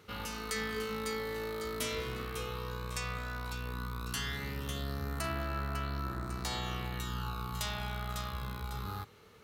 Audacity Base Loop
Here is the file mentioned in the forum. I created the base using only Audacity. I will add $25 to the Pay-Pal account of the user who comes up with the best song using this file as your base. You can only use Audacity and it's associated plug-ins. Let's keep it honest... this is just for fun folks.
To make a submission send me your sounds link in a private message.
Music, Wave, Creator, Saw, Pluck, Song, Prize, Audacity, Loop, Base, 25, Challenge, Dollar